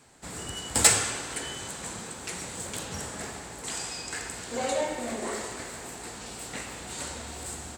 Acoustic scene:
subway station